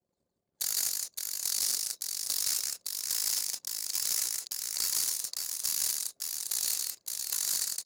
Sound of mechanic rattle